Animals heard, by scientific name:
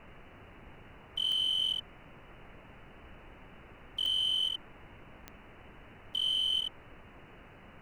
Oecanthus pellucens